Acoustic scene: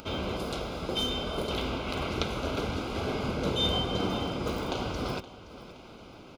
subway station